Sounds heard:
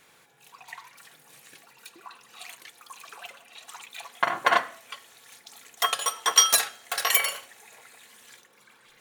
sink (filling or washing), domestic sounds and home sounds